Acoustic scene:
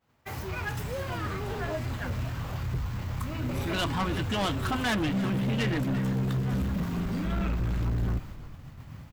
park